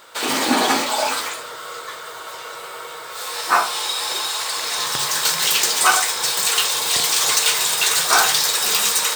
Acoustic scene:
restroom